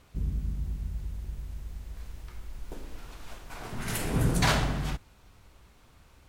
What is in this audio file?
Heavy Gate Metal 02 (underground bunker of civil defense, Vsetin City, Club Vesmir)
Recorded on SONY PCM-D50 in underground bunker of civil defense. Vsetin City, Club Vesmir. Czech Republic.
Aleff
basement, bunker, close, closing, door, doors, gate, heavy, metal, open, opening, squeaky